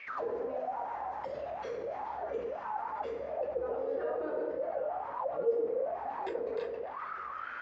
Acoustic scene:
crowded indoor